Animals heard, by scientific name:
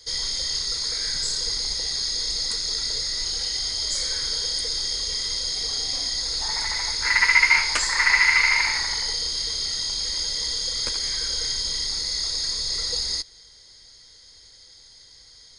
Boana albopunctata